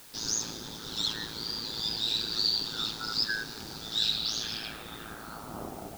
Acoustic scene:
park